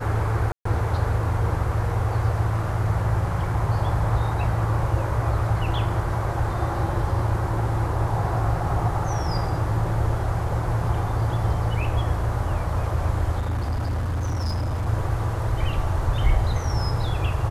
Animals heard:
Gray Catbird, Red-winged Blackbird